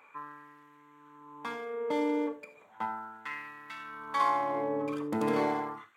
off timing abstract strum
Yamaha acoustic through USB microphone to laptop. An odd timed phrase.
chord, phrase, guitar